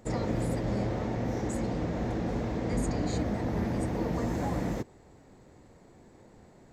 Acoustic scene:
subway